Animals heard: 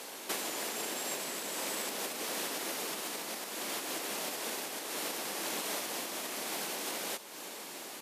Golden-crowned Kinglet